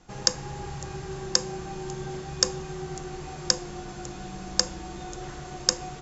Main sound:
valve